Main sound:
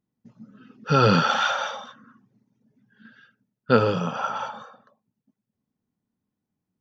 sigh